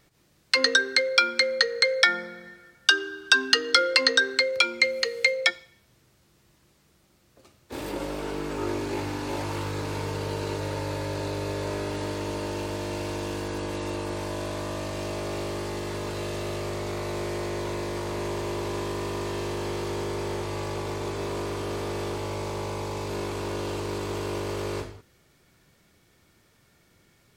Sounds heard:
coffee machine, phone ringing